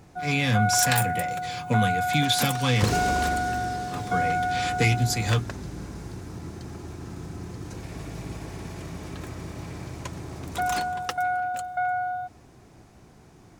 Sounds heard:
engine starting, engine